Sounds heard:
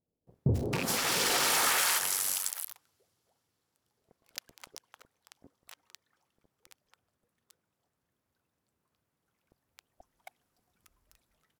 splash and splatter, liquid